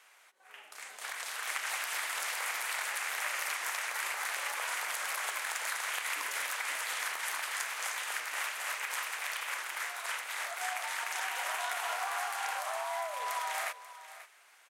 Nagranie oklasków na początku koncertu Jakuba Jurzyka w Białołęckim Ośrodku Kultury 15 marac 2015 roku